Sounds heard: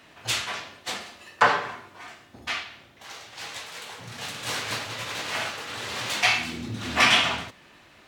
cutlery dishes